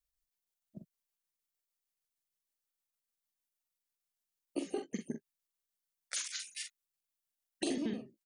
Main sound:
throat clearing